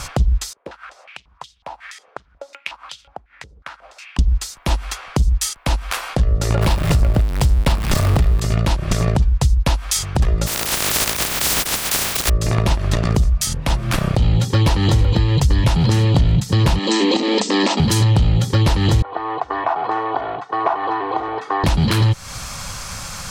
Bad Happy Porn song - you know it, you have heard it before.
Little song loop made with Garage Band.
Use it everywhere, no credits or anything boring like that needed!
I would just love to know if you used it somewhere in the comments!
atmosphere, porn, kinky, music, synth